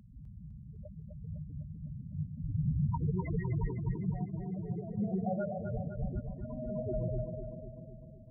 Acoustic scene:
car